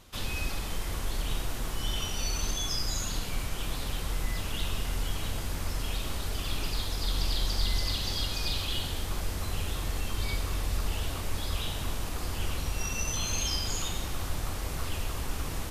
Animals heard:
Black-throated Green Warbler, Hermit Thrush, Ovenbird, Red-eyed Vireo